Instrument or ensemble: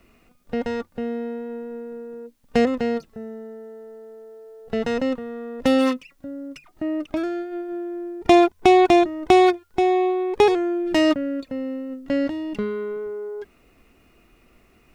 acoustic guitar